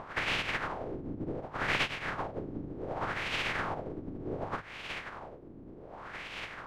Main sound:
mosquito